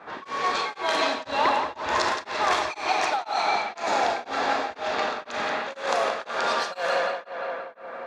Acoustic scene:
park